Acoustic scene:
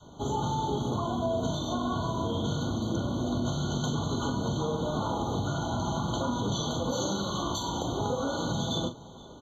crowded indoor